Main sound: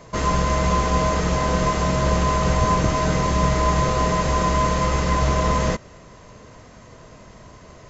fan